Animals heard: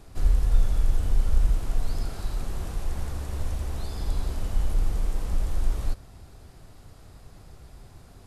Black-capped Chickadee, Eastern Phoebe